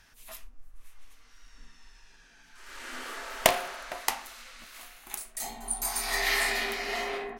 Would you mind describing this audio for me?
Metallic scraping in metal barrel